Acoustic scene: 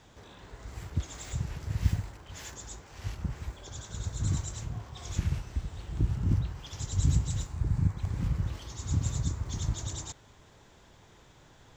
park